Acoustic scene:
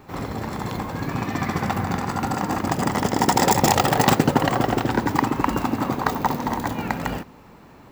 park